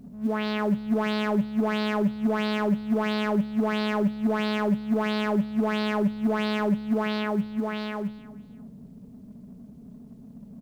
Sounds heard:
alarm